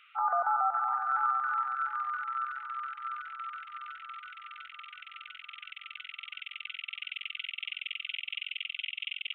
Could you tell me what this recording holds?
DTMF ring tone with an echo effect added to it.
dtmf, ringtone, echo, phone